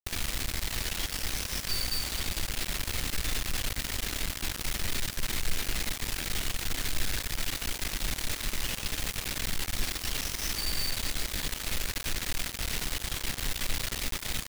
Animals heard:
Black-throated Green Warbler, Red-eyed Vireo